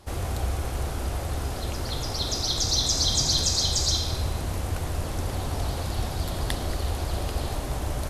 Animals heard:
Ovenbird